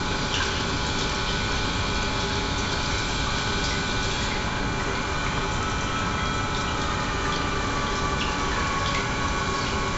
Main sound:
pump